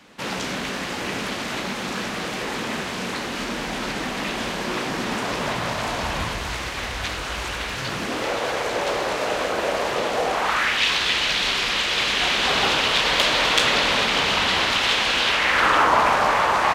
hi-fi szczepin 31082013 under romana dmowskiego bridge
31.08.2013: Sound of water leaking from pipes under Roman Dmowski bridge (Wroclaw in Poland).
marantz pdm661mkII + shure vp88